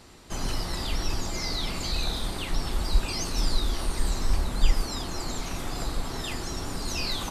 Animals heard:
Rufous-collared Sparrow, Yellow-backed Oriole